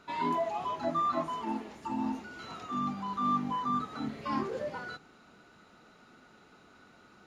Location: Germany, Limburg, Marktplatz
Year: 2018
Equipment: Xperia Z5 Compact, Field Recorder 9.0